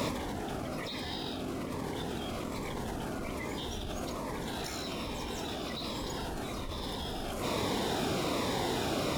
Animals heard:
Common Grackle, Red-winged Blackbird